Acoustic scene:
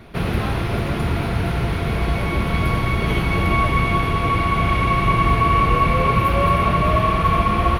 subway